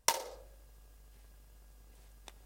The dungeon drum set. Medieval Breaks